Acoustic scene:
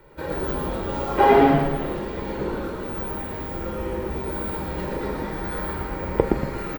cafe